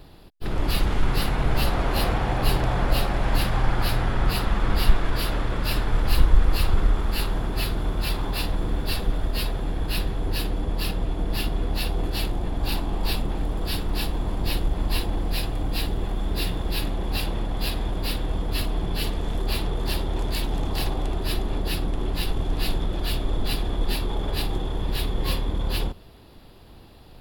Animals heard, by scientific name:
Pterophylla camellifolia